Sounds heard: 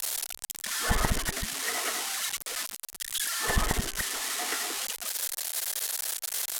engine